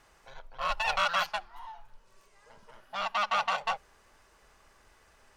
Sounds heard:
fowl, livestock and farm animals and working animals, animal